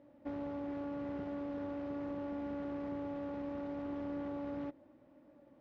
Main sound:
fan